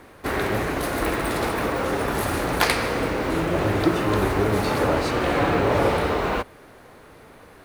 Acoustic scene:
subway station